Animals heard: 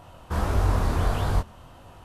Red-eyed Vireo